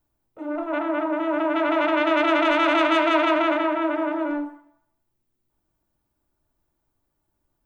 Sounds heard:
brass instrument, musical instrument, music